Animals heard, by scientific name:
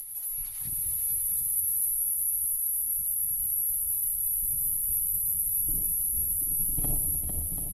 Tibicinoides minuta